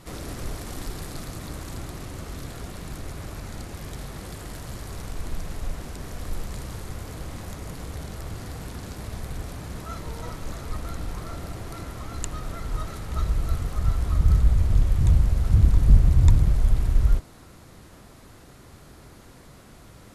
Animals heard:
Canada Goose